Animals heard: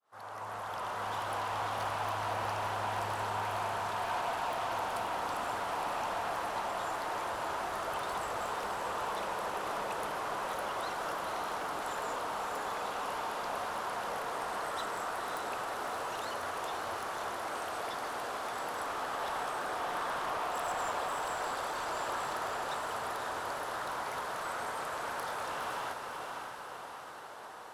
American Robin, Golden-crowned Kinglet, Red-winged Blackbird, Song Sparrow